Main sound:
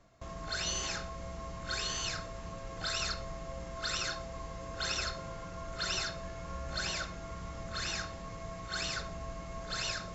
slide rail